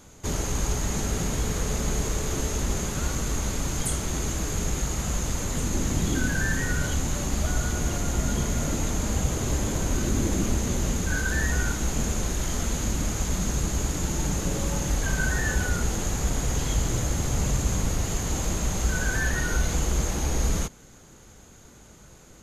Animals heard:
Long-tailed Manakin, Tennessee Warbler